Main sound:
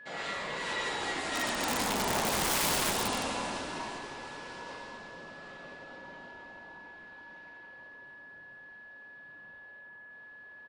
airplane